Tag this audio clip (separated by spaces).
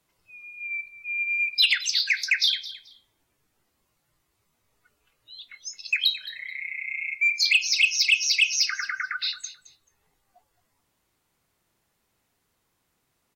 birdsong field-recording night spring